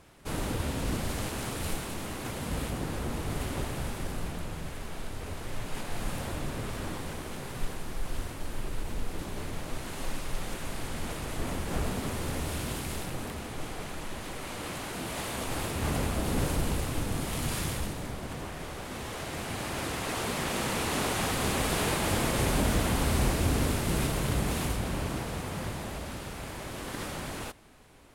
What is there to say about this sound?
This excerpt describes the breakwater sound of Gandia (Valencia, Spain).
Recorded with Zoom H4n about 13h40 on 12-11-2014
beach, breakwater, water